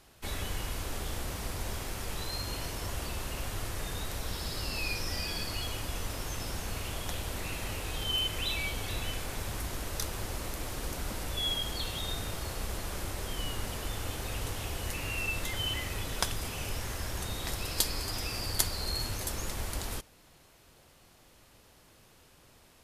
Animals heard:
Hermit Thrush, Hermit Warbler, Orange-crowned Warbler